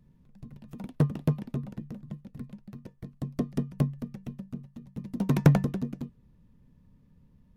small clay drum, rolling sound with fingers
clay, drum, fingers, rolling, small, sound